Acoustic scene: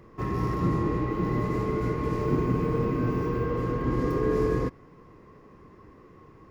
subway